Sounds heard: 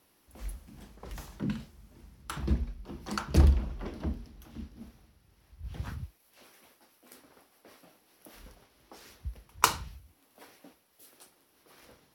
footsteps, light switch, window open close